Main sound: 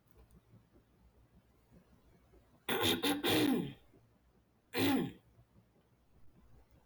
throat clearing